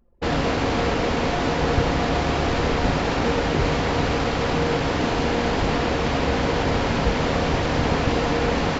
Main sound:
fan